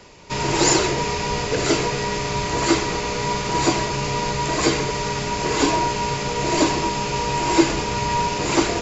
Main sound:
slide rail